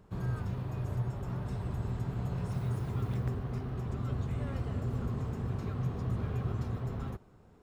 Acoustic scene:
car